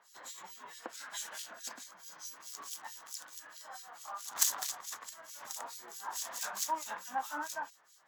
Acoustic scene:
restaurant